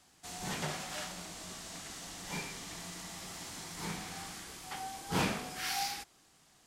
steam-train-leaving-moor-st-station
Stereo recording of a steam train leaving Moor Street station in Birmingham in the direction of Snow Hill station, going into a short tunnel as soon as the engine leaves the platform. 4-6-0 Hall class locomotive pulling a train of vintage carriages. Steam hiss, guard's whistle clearing the driver to leave the platform, coal being shovelled into furnace, piston starts to move, speeds up, train whistle (brief), sound of the steam locomotive fades and carriage bogey noise.
Recorded on a Zoom H2 with built in microphones, in 'mid' sensitivity level, hand held.